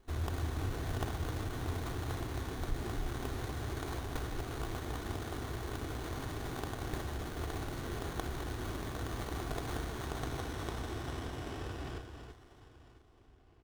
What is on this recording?
rainy day in são paulo (brazil)
Recording of a light rain on the suburbs of a big city.
Recorded with the Zoom H4n in-built stereo mics, from a window.
Rain drops on concrete ceilings, roofs and asphalt; distant traffic sounds.
ambience, drops, field-recording, pouring, rain, rainy, stereo, urban, weather